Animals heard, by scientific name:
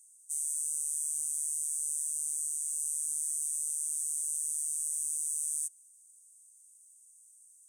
Diceroprocta eugraphica